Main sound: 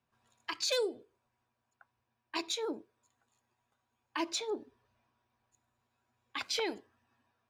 sneeze